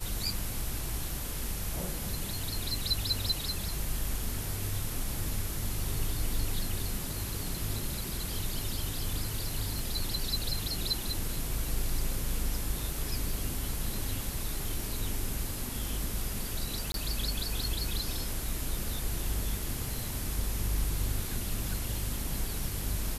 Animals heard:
Hawaii Amakihi